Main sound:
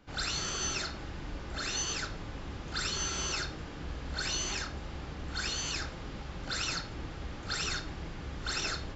slide rail